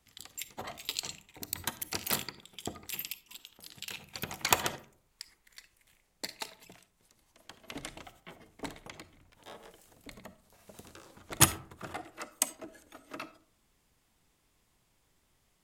Locked Door
Recoreded with Zoom H6 XY Mic. Edited in Pro Tools.
Opening a doorlock with keys.
door, opening, keys, noise, lock, wooden